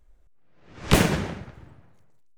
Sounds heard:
fireworks, explosion